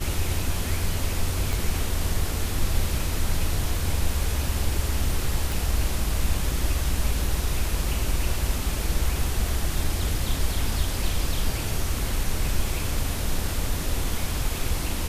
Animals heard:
Great Crested Flycatcher, Ovenbird